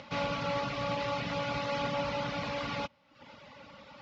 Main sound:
fan